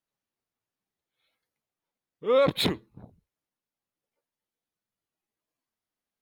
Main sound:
sneeze